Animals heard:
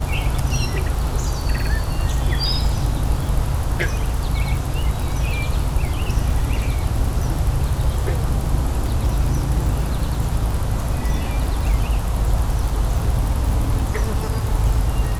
American Goldfinch, American Robin, Eastern Kingbird, Gray Catbird, Wood Thrush